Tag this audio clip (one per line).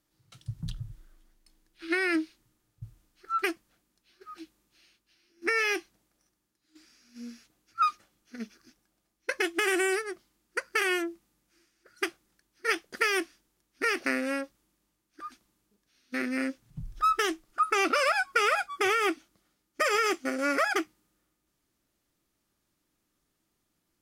toy
squeak
clown
foley-sounds
hand-puppet
special-effects
squeek
party
cartoon
horn
honk
puppet